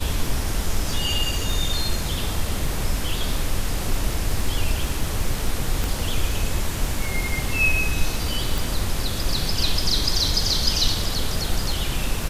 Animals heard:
Black-throated Green Warbler, Hermit Thrush, Ovenbird, Red-eyed Vireo